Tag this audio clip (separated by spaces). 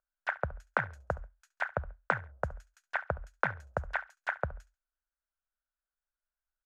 loop drum